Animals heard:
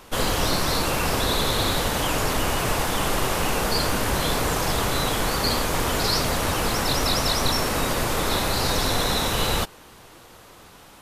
Dusky Flycatcher, MacGillivray's Warbler, Mountain Chickadee, Red-breasted Nuthatch, Spotted Towhee, Western Tanager